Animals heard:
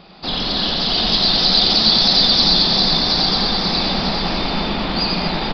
Black-throated Blue Warbler, Eastern Wood pewee, Ovenbird, Scarlet Tanager